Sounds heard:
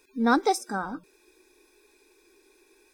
female speech and woman speaking, speech, human voice